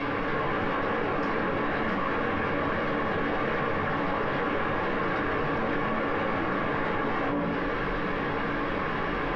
Field-recording of a stream near Rimrock WA.
field-recording, water, Stream